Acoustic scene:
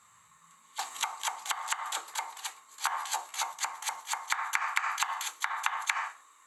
kitchen